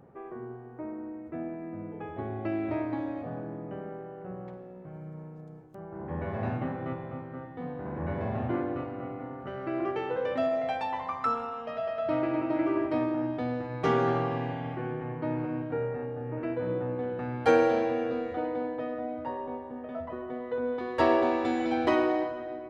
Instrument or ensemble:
solo piano